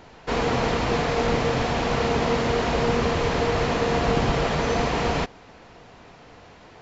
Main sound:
fan